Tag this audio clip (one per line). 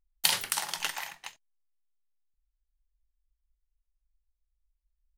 dice
game
puzzle
roll
shuffle
tile
ui